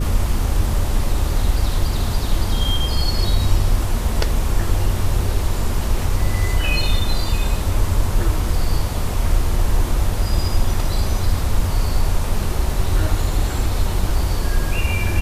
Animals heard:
Hermit Thrush, Ovenbird, Pine Warbler